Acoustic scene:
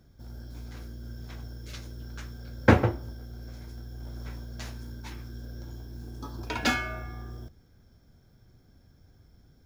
kitchen